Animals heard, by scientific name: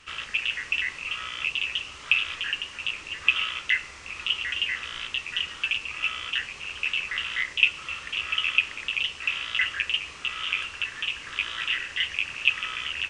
Boana bischoffi, Scinax perereca, Sphaenorhynchus surdus